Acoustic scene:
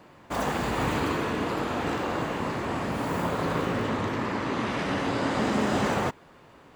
street